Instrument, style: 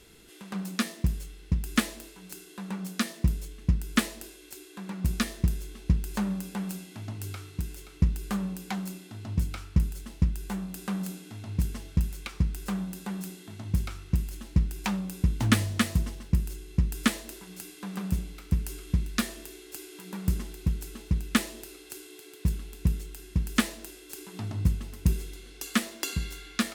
drum kit, afrocuban